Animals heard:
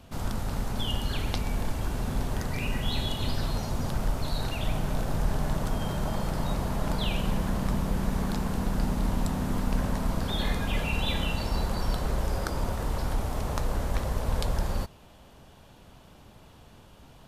Blue-headed Vireo, Hermit Thrush, Swainson's Thrush